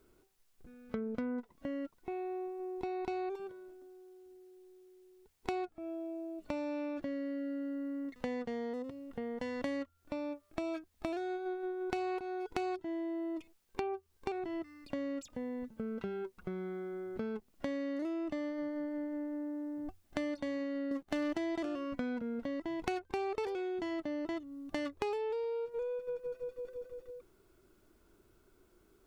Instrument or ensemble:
acoustic guitar